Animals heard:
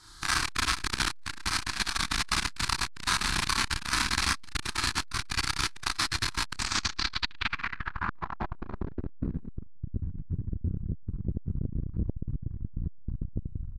Eastern Wood pewee, Red-eyed Vireo